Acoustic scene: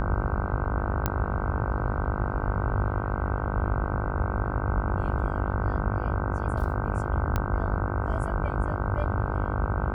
car